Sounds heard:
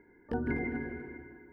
organ, keyboard (musical), musical instrument, music